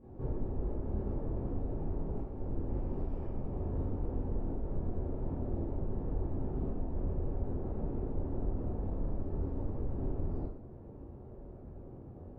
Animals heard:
Common Yellowthroat